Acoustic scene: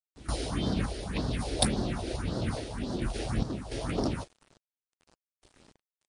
subway station